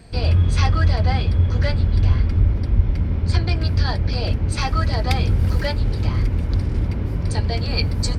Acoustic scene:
car